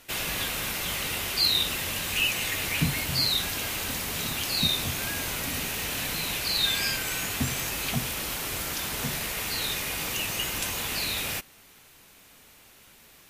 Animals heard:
Pale White-eye